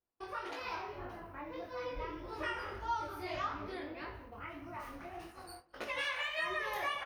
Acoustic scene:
crowded indoor